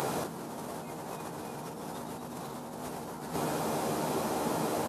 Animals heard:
Tufted Titmouse